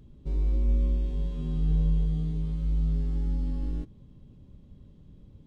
Time-Stretched Rubbed Metal
The origin of this sound was a recording I made with a Zoom H2 of a metal shower grate resonating from being rubbed by my finger. I made a sample which I then recorded live in Apple's Logic using a keyboard controller and finally processed and time-stretched in BIAS Peak.
processed, metallic, soundscape, synthesized, time-stretched, resonant, abstract